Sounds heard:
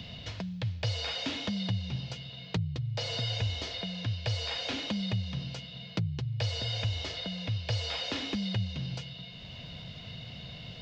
drum kit, percussion, musical instrument, music